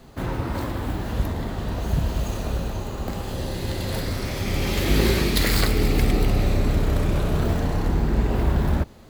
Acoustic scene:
street